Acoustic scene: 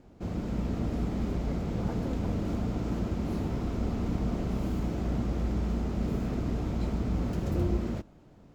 subway